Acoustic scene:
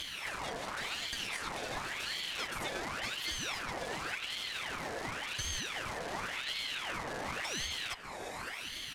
car